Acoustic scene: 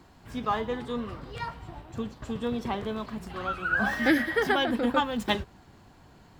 park